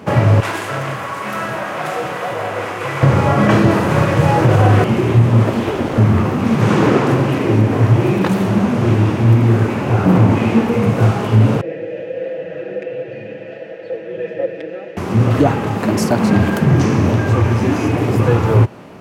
dec2016 Naiwasha Lake flower factory Kenya
Kenya, Naiwasha Lake flower factory, cutting room ambients